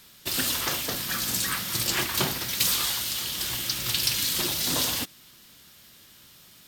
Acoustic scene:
kitchen